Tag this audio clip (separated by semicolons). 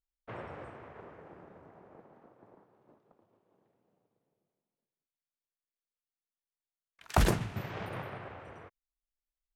shot; shooting; warfare; war; soldier; army; big; gun; rifle; projectile; shoot; heavy; weapon; firing; military; attack; fire